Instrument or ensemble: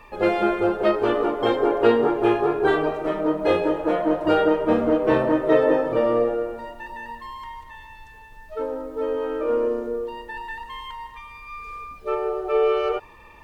wind octet